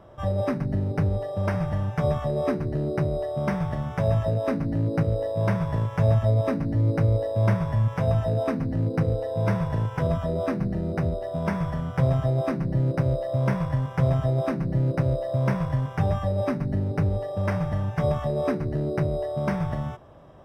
8 bit game loop 006 simple mix 1 long 120 bpm
120, 8, 8-bit, 8bit, 8-bits, bass, beat, bit, bpm, drum, electronic, free, game, gameboy, gameloop, gamemusic, loops, mario, music, sega, synth